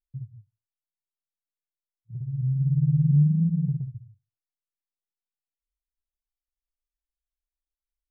Large herbivorous creature of grasslands (female, angry) [3 PITCHES]
A sound for a large herbivorous creature (some kind of dinosaur) that dwells in grasslands, for Thrive the game. Made from scratch using Harmor, Vocodex, and some other plugins from Fl Studio 10.
It has some reverb, resonance, vibrato and tremolo for more realism.